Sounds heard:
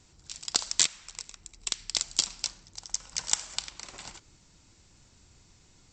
wood